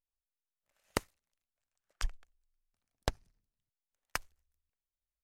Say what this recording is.
Pops from popping air pouches
Pops from popping the plastic air pouches that come in packaging and shipments.
Recorded in my studio on a Neumann TLM 103 microphone.
silencer, laser-shot